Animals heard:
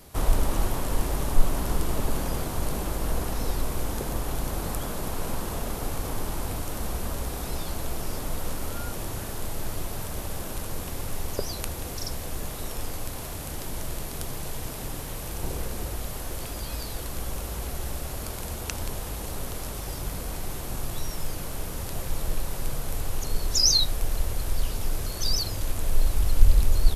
Hawaii Amakihi, Warbling White-eye